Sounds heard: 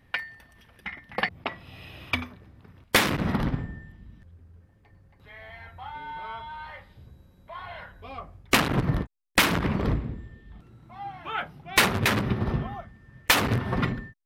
gunshot and gunfire, explosion